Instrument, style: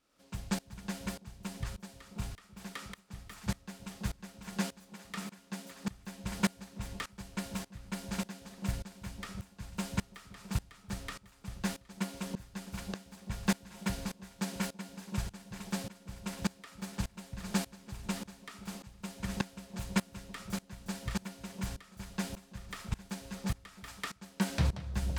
drum kit, latin